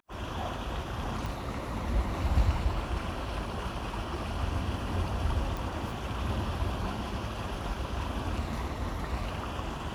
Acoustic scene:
park